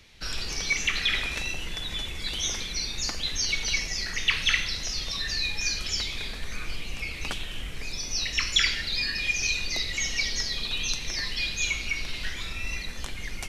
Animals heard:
Iiwi, Omao, Warbling White-eye